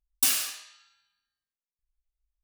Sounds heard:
hi-hat, cymbal, percussion, musical instrument, music